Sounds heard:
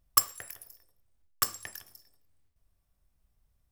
shatter, glass